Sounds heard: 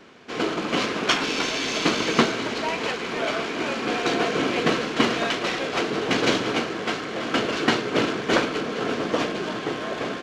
train, rail transport, vehicle